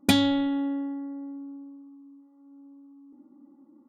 A 1-shot sample taken of a Yamaha Eterna classical acoustic guitar, recorded with a CAD E100 microphone.
Notes for samples in this pack:
Included are both finger-plucked note performances, and fingered fret noise effects. The note performances are from various fret positions across the playing range of the instrument. Each position has 5 velocity layers per note.
Naming conventions for note samples is as follows:
GtrClass-[fret position]f,[string number]s([MIDI note number])~v[velocity number 1-5]
Fret positions with the designation [N#] indicate "negative fret", which are samples of the low E string detuned down in relation to their open standard-tuned (unfretted) note.
The note performance samples contain a crossfade-looped region at the end of each file. Just enable looping, set the sample player's sustain parameter to 0% and use the decay and/or release parameter to fade the
sample out as needed.
Loop regions are as follows:
[200,000-249,999]:
GtrClass-N5f,6s(35)